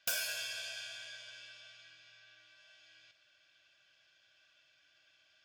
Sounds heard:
hi-hat, cymbal, percussion, musical instrument, music